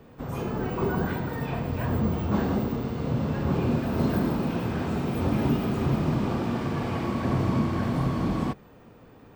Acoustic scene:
subway station